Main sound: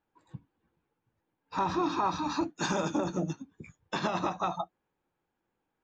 laughter